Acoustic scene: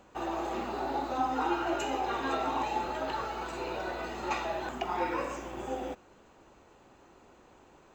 cafe